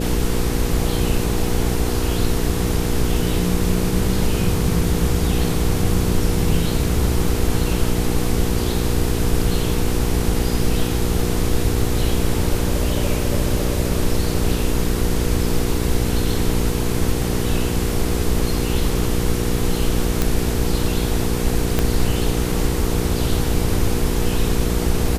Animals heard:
Red-eyed Vireo